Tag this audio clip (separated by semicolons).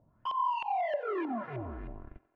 falling; game; movie; film; animation; fall; video